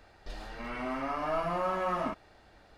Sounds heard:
livestock and farm animals and working animals, animal